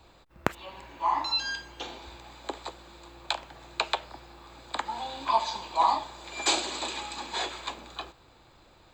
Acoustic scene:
elevator